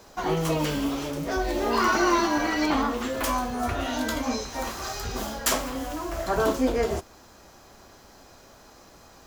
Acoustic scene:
crowded indoor